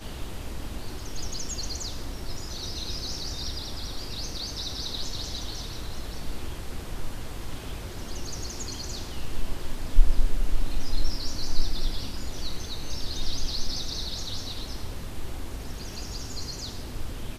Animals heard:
Chestnut-sided Warbler, Eastern Wood pewee, Indigo Bunting